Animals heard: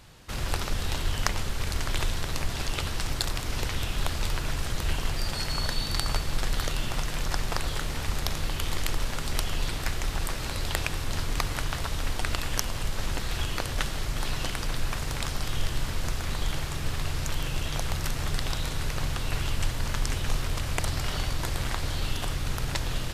Broad-winged Hawk, Red-eyed Vireo